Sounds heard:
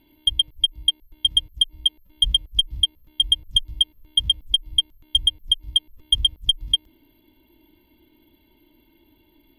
alarm